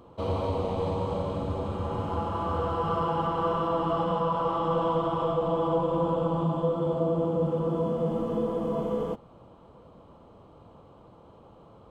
synthchorus haunted
Synthetic Chorus Sound Stereo